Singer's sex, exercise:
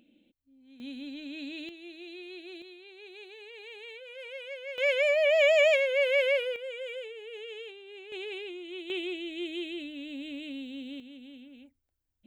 female, scales